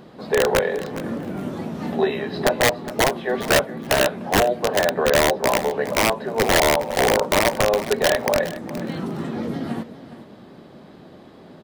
Exiting the Statue of Liberty/Ellis Island Ferry
announcement, boat, conversation, disembark, ellis-island, english, exit, female, ferry, field-recording, male, people, speech, statue-of-liberty, talk, voice, voices